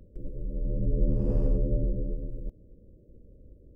Alien Breath
I dunno, just a weird little alien noise.